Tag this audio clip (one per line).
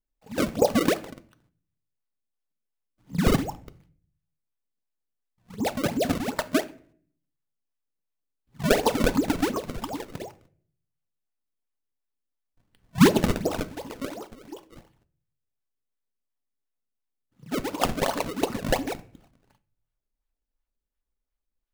boiling
bubbling
bubbles
underwater
water
bubble